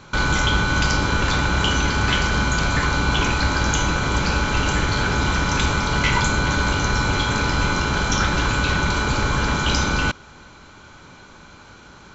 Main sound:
pump